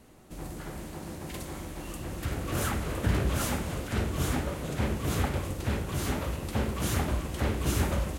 Höyrylaiva, höyrykone, käynnistys / A steamboat, built in 1912, steam engine starts and stops in an engine room
Höyrykone käyntiin konehuoneessa, käyntiä ja pysähdys. Rakenettu Pietarissa v. 1912.
Paikka/Place: Suomi / Finland / Pori, Reposaari
Aika/Date: 13.06.1983
Boat, Boating, Field-Recording, Finland, Laivat, Merenkulku, Shipping, Soundfx